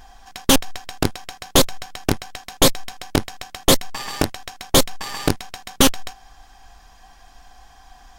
Mangled drum loop from a circuit bent kid's keyboard. Snares are majorly glitched.
bent, circuit, circuitbent, drumloop, glitch